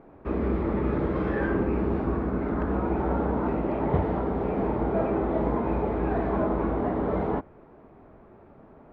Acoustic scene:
crowded indoor